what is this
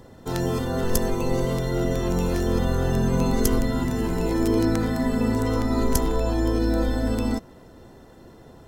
first concrete piece of music
experimental & digital piece of music